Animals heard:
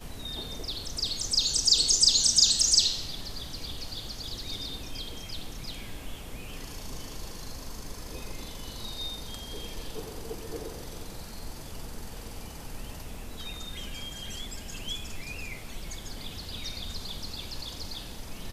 Black-and-white Warbler, Black-capped Chickadee, Black-throated Blue Warbler, Ovenbird, Red Squirrel, Rose-breasted Grosbeak, Wood Thrush